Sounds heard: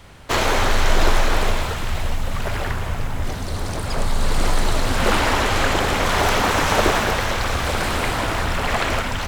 waves and surf, ocean, water